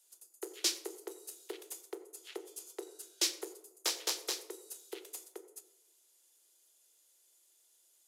house drum sample